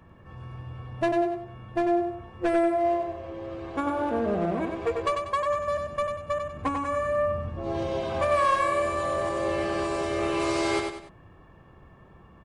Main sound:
saxophone